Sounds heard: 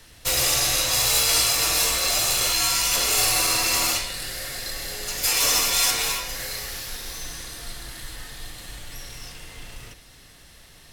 sawing, tools